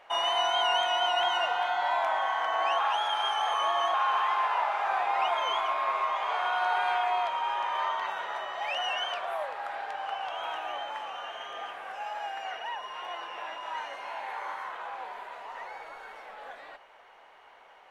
crowd ext cheering whistling crazy
cheering, ext, crowd, crazy, whistling